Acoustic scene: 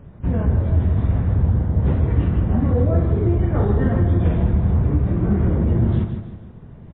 crowded indoor